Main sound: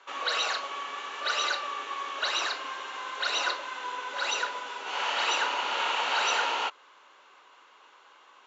slide rail